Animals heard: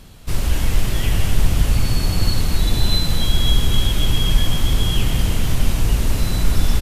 Black-capped Chickadee, Black-throated Blue Warbler, Veery, White-throated Sparrow